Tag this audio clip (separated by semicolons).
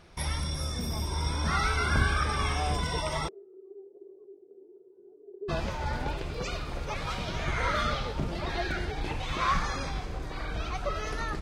scream; Bergen; screaming; Norwegian; Elemtentary; School; Norway; bell; shouting; play; kindergarten; school-yard